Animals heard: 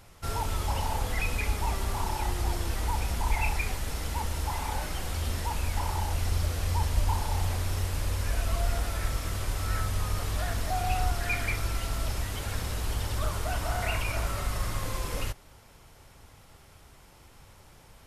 Ring-necked Dove